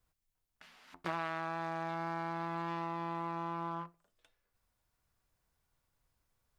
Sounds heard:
trumpet, brass instrument, musical instrument, music